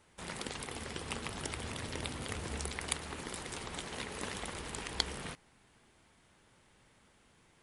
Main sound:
rain